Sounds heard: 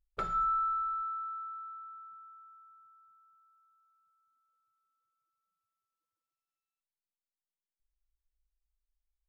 keyboard (musical), musical instrument, music